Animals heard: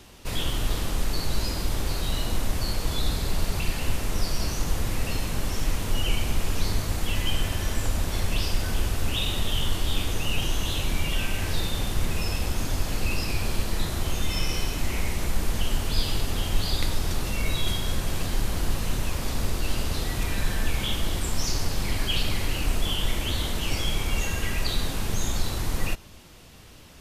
Pine Warbler, Red-eyed Vireo, Scarlet Tanager, Wood Thrush